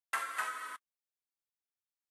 hit impact gamesound sfx game fx
fx, game, gamesound, hit, impact, sfx